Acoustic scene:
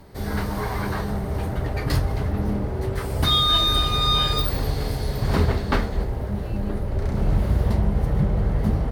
bus